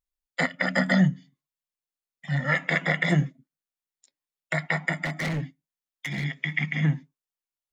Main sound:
throat clearing